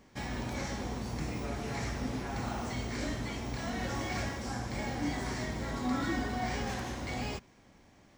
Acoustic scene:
cafe